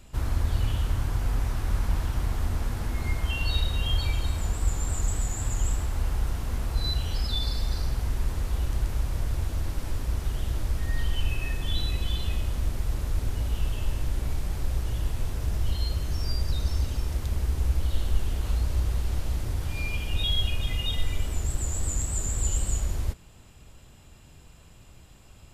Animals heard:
Black-and-white Warbler, Hermit Thrush, Red-eyed Vireo